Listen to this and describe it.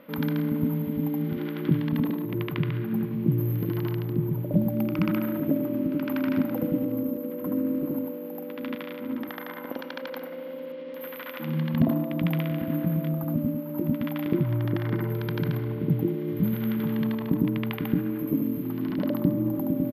MakeNoise-Morphagene-MotherMisty-AmbientReel
Ambient Reel for MakeNoise Morphagene